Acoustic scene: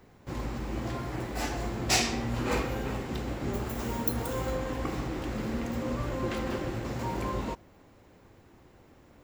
restaurant